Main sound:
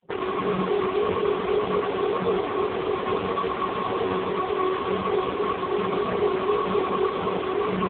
pump